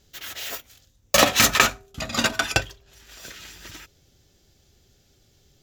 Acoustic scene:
kitchen